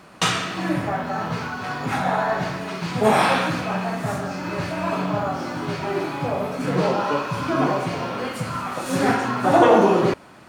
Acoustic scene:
crowded indoor